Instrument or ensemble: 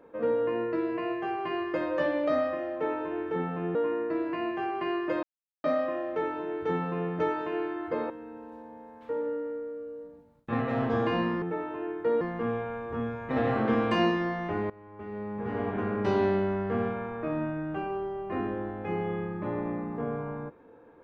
solo piano